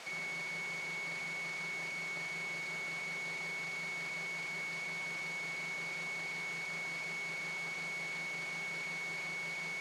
hypnotic texture simulating some weird machines running in background
ambience, ambient, atmosphere, backgroung, drone, electro, engine, experiment, film, fx, illbient, industrial, machine, noise, pad, sci-fi, score, soundeffect, soundscape, soundtrack, strange, suspence, texture, weird